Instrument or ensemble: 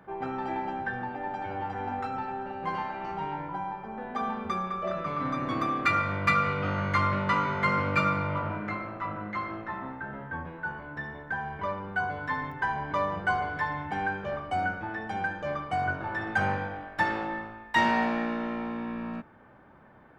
solo piano